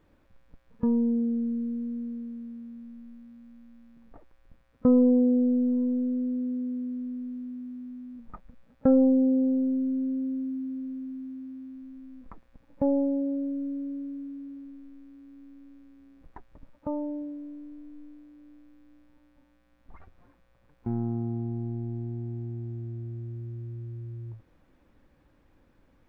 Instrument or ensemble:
electric guitar